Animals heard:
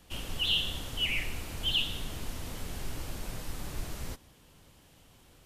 Scarlet Tanager